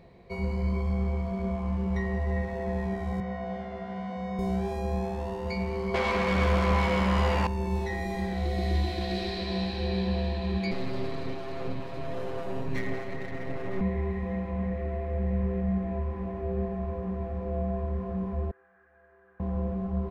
track 1 - ambient wasteland - cut 2
Original composition. Created using Ableton Live + Audacity. A rough cut of an ambient track for a video game.